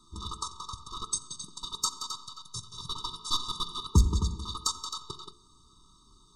Glitch Drum loop 8b - 2 bars 85 bpm
Loop without tail so you can loop it and cut as much as you want.
percussion, drum, percussion-loop, glitch, beat, electronic, rhythm, loop, drum-loop, groovy, drums